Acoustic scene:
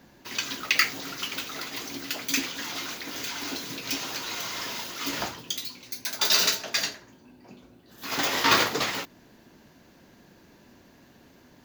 kitchen